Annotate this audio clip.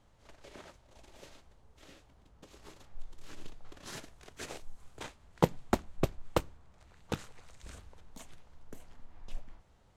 Shoes cleaning
cleaning, walking